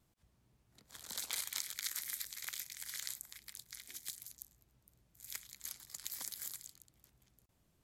Crinkling up a foil wrapper